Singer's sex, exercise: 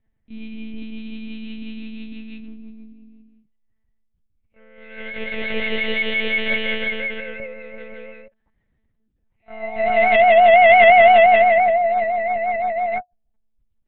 female, long tones